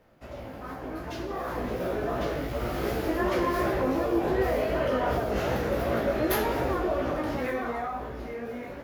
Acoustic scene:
crowded indoor